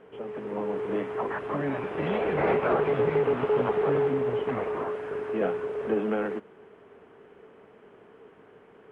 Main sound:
speech